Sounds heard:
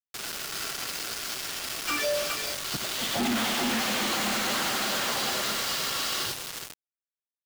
phone ringing, running water, toilet flushing